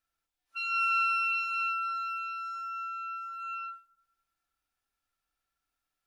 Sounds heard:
wind instrument and woodwind instrument, musical instrument, music